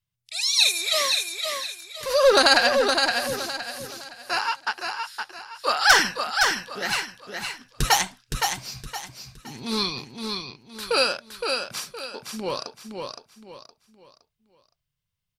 AS086508 disdain
voice of user AS086508
aversion, contempt, despisement, despite, despitefulness, disdain, disgust, female, human, loathing, repugnance, repulsion, revulsion, scorn, vocal, voice, woman, wordless